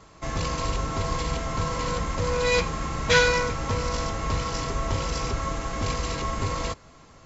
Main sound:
slide rail